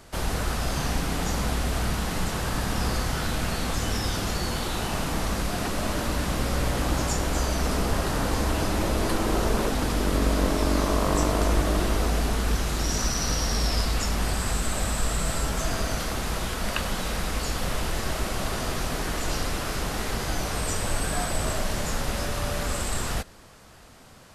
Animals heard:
Olivaceous Woodcreeper, Yellow-faced Grassquit